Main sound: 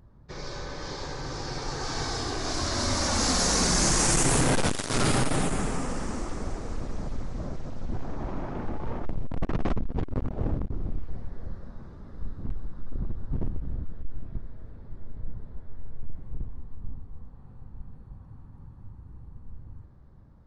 airplane